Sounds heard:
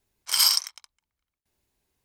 glass